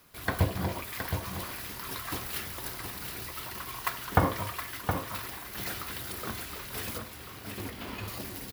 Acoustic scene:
kitchen